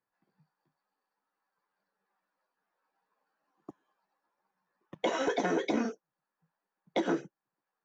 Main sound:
cough